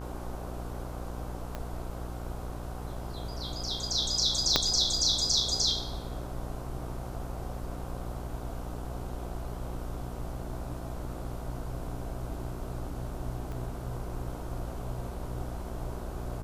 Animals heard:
Ovenbird